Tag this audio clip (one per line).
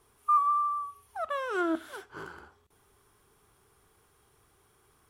air
blowing